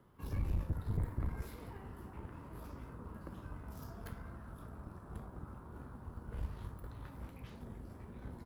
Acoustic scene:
park